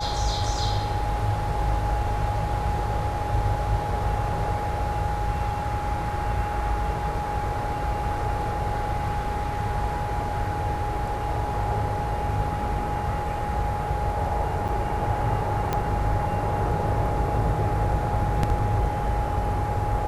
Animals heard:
Ovenbird